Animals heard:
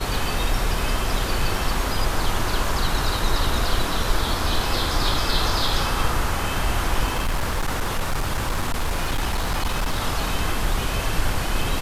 Ovenbird, Red-breasted Nuthatch, Winter Wren